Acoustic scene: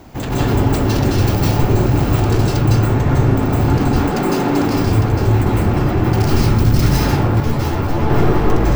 bus